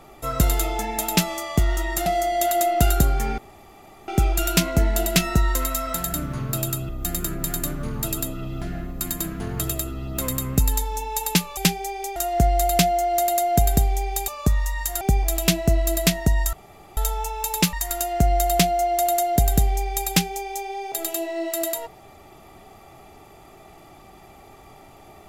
Sad Hard Beat.
Hip Hop Type Sad Beat 153bpm. I Made it on abelton live lite.
hard, beat, drum, bass, sad, loop